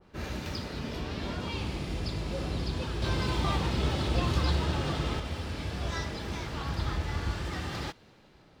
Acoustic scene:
residential area